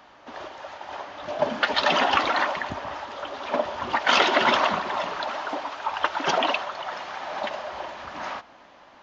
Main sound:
waves